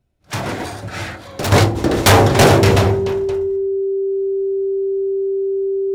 big metal side impact 3 scraping
Foley SFX produced by my me and the other members of my foley class for the jungle car chase segment of the fourth Indiana Jones film.
big, impact, metal, scraping, side